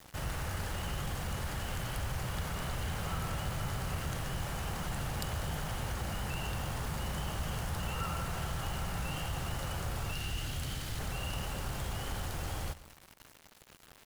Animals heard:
Canada Goose